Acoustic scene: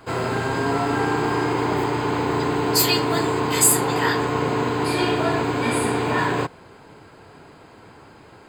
subway